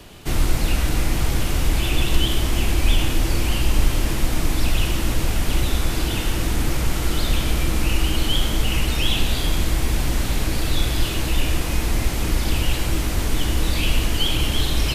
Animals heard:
American Robin, Ovenbird, Red-eyed Vireo